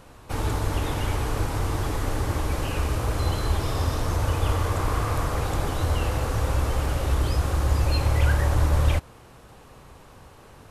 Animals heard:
Eastern Towhee, Gray Catbird